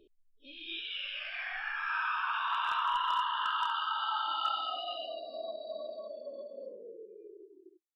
me screaming into my mic, very creepy. not tampered with at all.
ghost, horror, scary, death